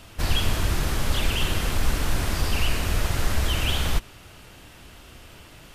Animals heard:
Red-eyed Vireo